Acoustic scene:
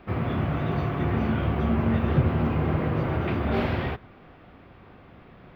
bus